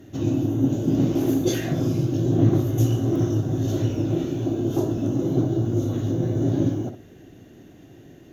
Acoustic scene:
subway